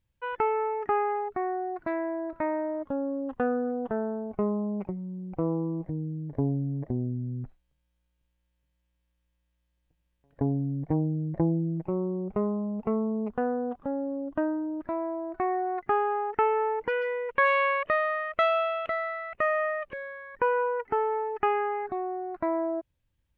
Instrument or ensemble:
electric guitar